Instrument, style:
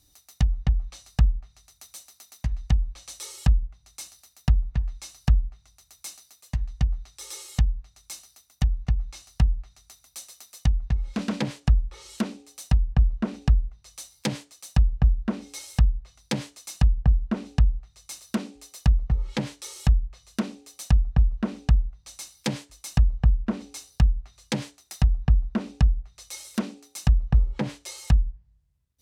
drum kit, funk